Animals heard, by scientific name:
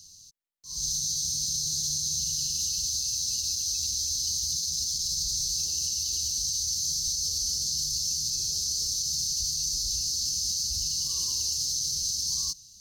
Psaltoda claripennis